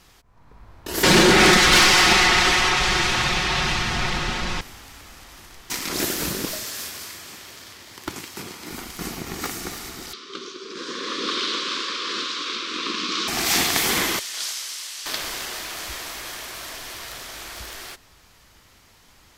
Water on Coal
Putting out the heat of the coal from a BBQ.
Recorded with Zoom H2. Edited with Audacity.
bbq, burning, coal, extinguish, firefighter, firefighting, grill, off, put-out, put-out-fire, quench, slake, steam, water